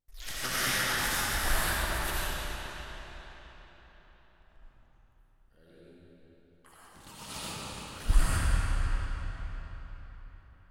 Exaggerated messy sloppy eating sound. Recorded with H4 on board microphone.
human, silly, voice